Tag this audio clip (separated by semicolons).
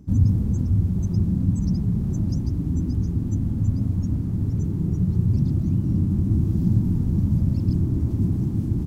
aircraft; plane